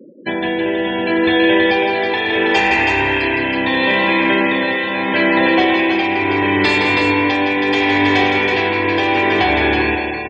Piano 8 bar 140bpm *1
an 8 bar that could loop. Thought I'd record at 140 bpm and see if it could sneak into someones dubstep track